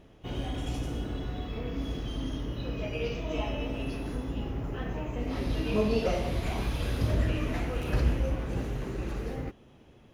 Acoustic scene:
subway station